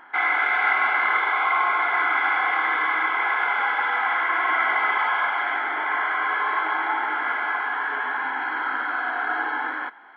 Phantom Train lost in Tunnel
The abandoned subway tunnel lay dark, cold,restless with sounds of a phantom train forever screaching,and Searching for a station it cannot find.